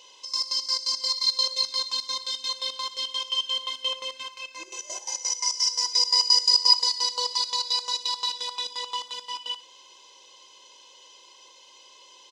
Milky Way CB Trem gate
drum and bass synth loop dnb 170 BPM key C gated
loop, gated, BPM, dnb, 170, synth, bass, key, drum, C